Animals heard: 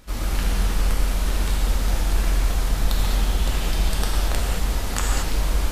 Purple Finch